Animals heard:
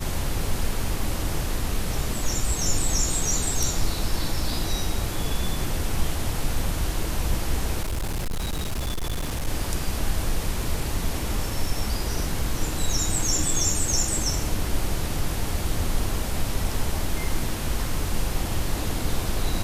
Black-and-white Warbler, Black-capped Chickadee, Black-throated Green Warbler, Blue Jay, Ovenbird